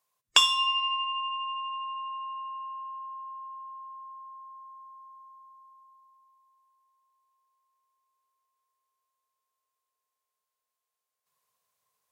Bronze Bell 1
A stereo recording of a small bronze bell struck with a wooden striker. Rode NT 4 > FEL battery pre-amp > Zoom H2 line in.
bell, bronze, ding, percussion, ring, stereo, xy